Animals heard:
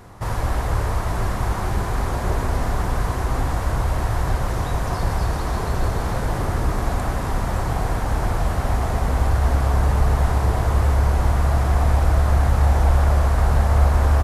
American Goldfinch